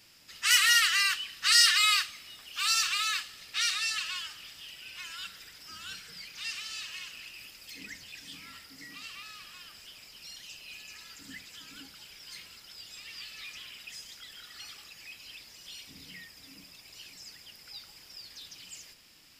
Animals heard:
Hadada Ibis